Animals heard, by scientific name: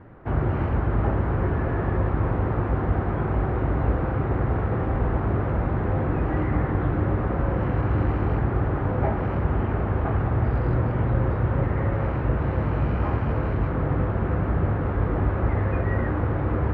Ephippiger diurnus